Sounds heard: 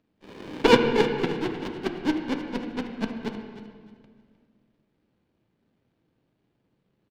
laughter, human voice